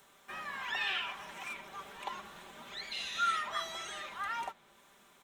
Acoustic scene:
park